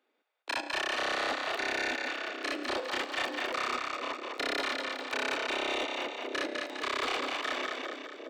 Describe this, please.
FX made in Ableton Live
glitch, crackling, fx